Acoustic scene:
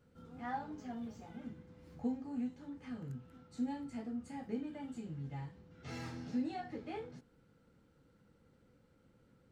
bus